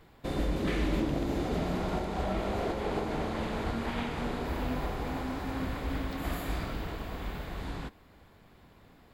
Monument - Mind the gap